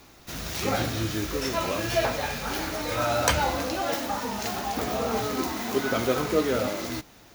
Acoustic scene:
restaurant